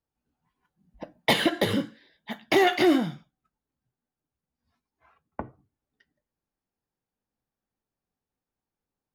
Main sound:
throat clearing